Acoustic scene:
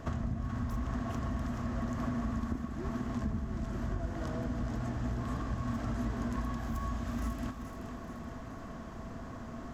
street